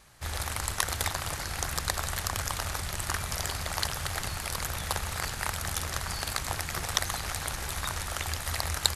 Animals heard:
Gray Catbird